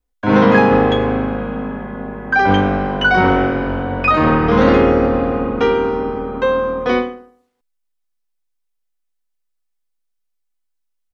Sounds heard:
piano, keyboard (musical), musical instrument, music